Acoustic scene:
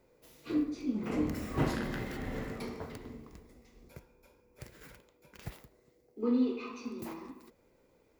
elevator